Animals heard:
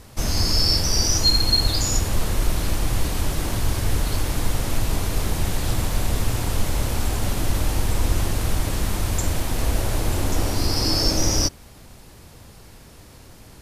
Black-throated Green Warbler